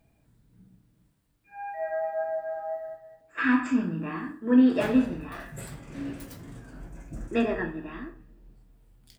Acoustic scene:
elevator